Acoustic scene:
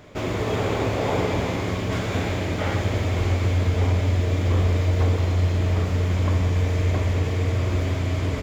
subway station